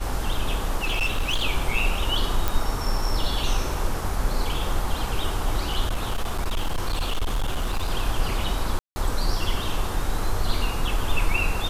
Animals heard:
Black-capped Chickadee, Black-throated Green Warbler, Eastern Wood pewee, Red-eyed Vireo, Scarlet Tanager